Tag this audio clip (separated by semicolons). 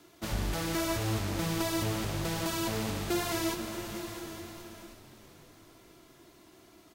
LMMS; trance